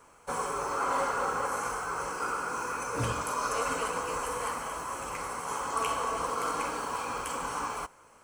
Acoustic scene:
subway station